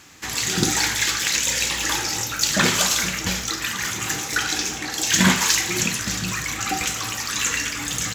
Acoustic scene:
restroom